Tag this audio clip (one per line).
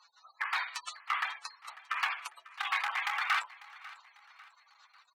groovy
loops
percs
beat
hoover
130-bpm
improvised
percussion
industrial
garbage
bottle
container
breakbeat
break
hard
perc
music
food
drum-loop
loop
drums
metal
dance
drum
cleaner
funky